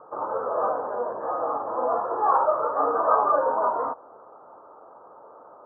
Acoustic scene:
crowded indoor